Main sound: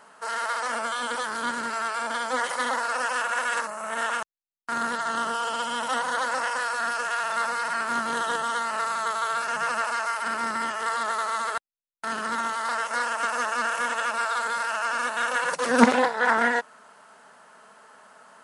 insect buzz